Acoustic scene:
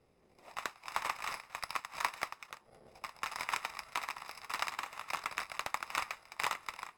kitchen